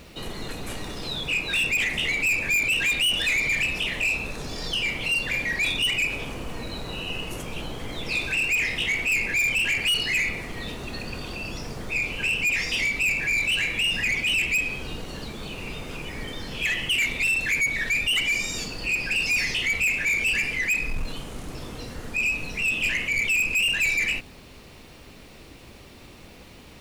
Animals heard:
Apapane, Hawaii Amakihi, Red-billed Leiothrix